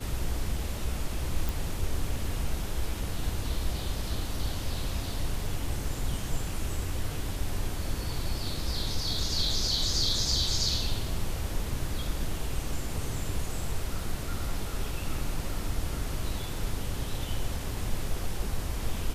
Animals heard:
American Crow, Blackburnian Warbler, Ovenbird, Red-eyed Vireo